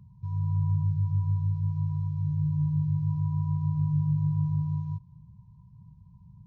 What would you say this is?
Subtle Horror Ambience for creepy movies and indie horror games. This seamless loop was randomly generated with a waveform algorithm which I have developed internally. The algorithm creates random soundloops from scratch and outputs the data to a RAW file which I import, edit and process further on in my sound editing software. In addition I have filtered the sound through a light flanger which slowly pulsates and adds more randomness. No sound source has been used whatsoever to generate the artificial sound itself!
Check also the pitched-up and shorter version of this ambient loop, included in my Alien Algorithm Pack, which sounds creepier and more alien.
alien, ambience, ambient, atmosphere, creepy, dark, eerie, haunted, horror, loop, random, scary, seamless, spooky, suspense